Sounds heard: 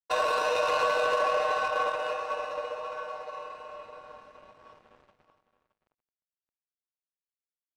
hi-hat, cymbal, percussion, musical instrument, music